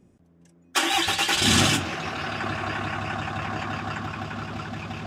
Truck-Diesel 07Dodge Start
Truck-Diesel, Start, 07Dodge